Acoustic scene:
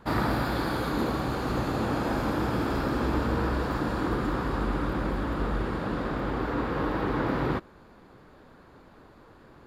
street